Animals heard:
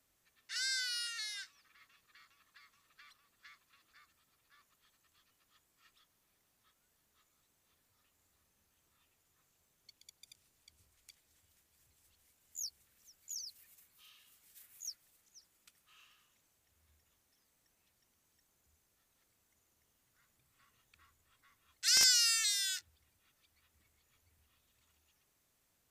Egyptian Goose, Hadada Ibis, Long-toed Lapwing, Western Yellow Wagtail